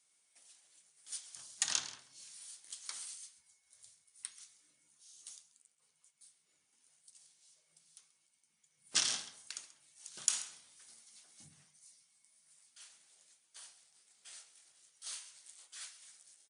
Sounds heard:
door open close, footsteps